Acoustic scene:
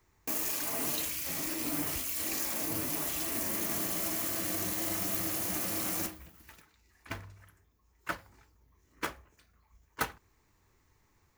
kitchen